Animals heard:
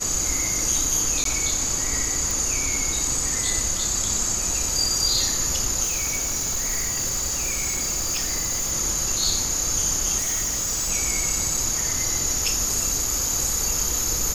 Hauxwell's Thrush